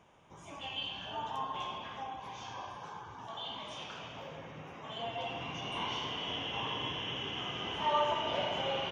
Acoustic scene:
subway station